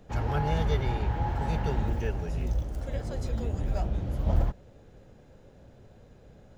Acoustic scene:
car